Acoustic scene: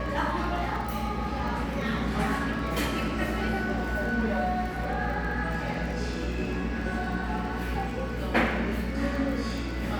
crowded indoor